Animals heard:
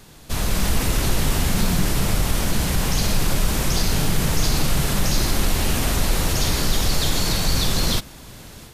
Least Flycatcher, Ovenbird